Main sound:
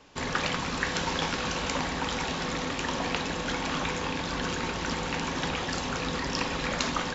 pump